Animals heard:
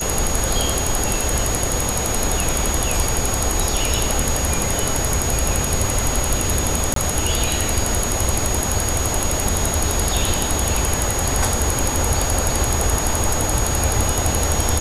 Red-eyed Vireo, Tufted Titmouse